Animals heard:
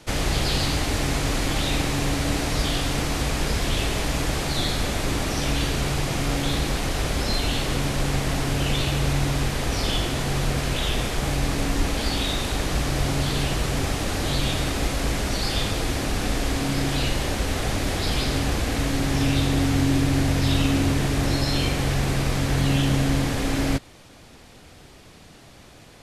Red-eyed Vireo